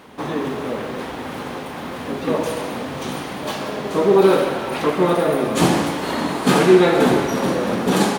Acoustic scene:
subway station